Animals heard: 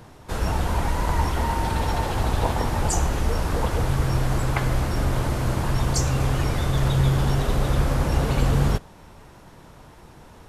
Hoffmann's Woodpecker, Rufous-capped Warbler